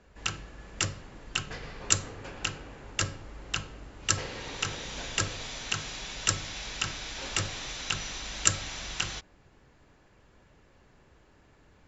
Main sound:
valve